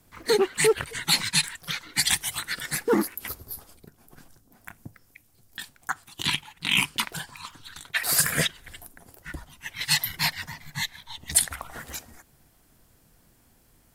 Two puppies playing, recorded close with a Tascam DR-40
yelp, whimper, puppy